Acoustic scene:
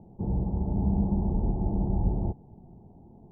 car